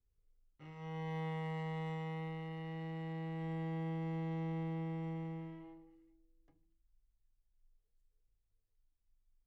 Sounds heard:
bowed string instrument, musical instrument, music